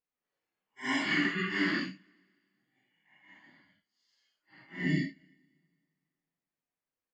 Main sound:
throat clearing